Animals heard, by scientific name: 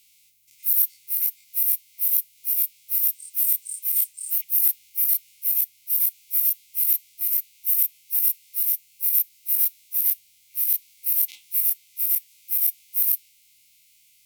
Platycleis intermedia